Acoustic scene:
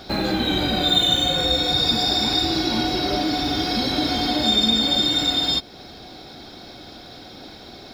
subway station